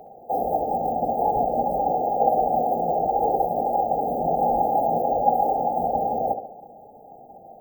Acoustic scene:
park